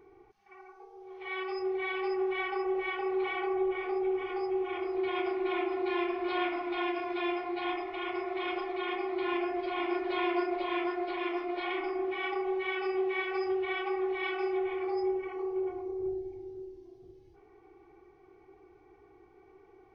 Creaking Metal - Slow
Squealing sound that has been slowed down, creating the effect of a giant metal structure under rapid stress.
This sound is a modification from the sound "Creaking Metal Desk".
Recorded with: Shure SM57 Dynamic Microphone.
Squeaking, Creak, Effect, Movement, Wiggle, Sci-Fi, Squealing, Wobble, Stress, Eerie, Shake, Metal